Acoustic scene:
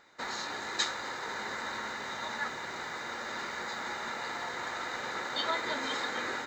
bus